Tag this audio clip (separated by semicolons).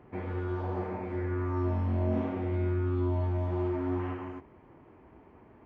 city; field-recording; lunacy